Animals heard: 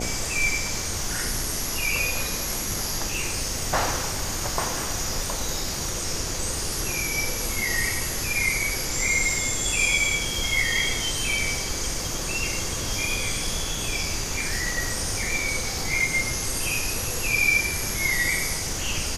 Amazonian Grosbeak, Amazonian Motmot, Hauxwell's Thrush, Royal Flycatcher, unidentified bird